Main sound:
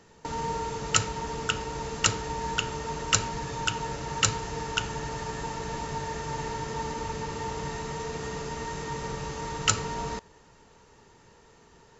valve